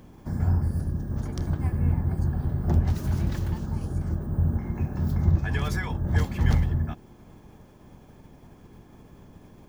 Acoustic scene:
car